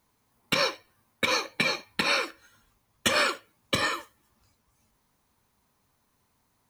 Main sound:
cough